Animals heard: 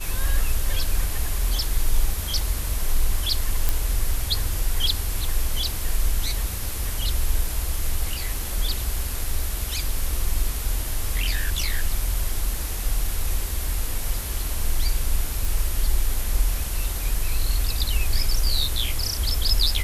Erckel's Francolin, Eurasian Skylark, House Finch, Red-billed Leiothrix